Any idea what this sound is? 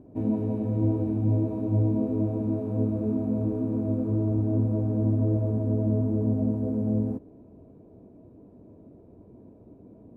relaxation music #7
Relaxation Music for multiple purposes created by using a synthesizer and recorded with Magix studio.